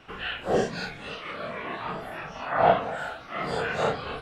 mosters of the abyss2 (PS)
Isn't Paulstrech a wonderfull program? Supernatural voices seem to emanate from beyond the grave in this sound stretched with Paulstretch.
breathy, eery, synthetic, air, ghost, wind, breath, streched-sounds, supernatural, paulstretch, synthetic-vocal, processed, wisper, evil, ethereal, scary, horror